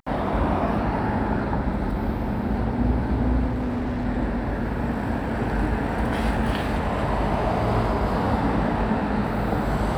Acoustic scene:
residential area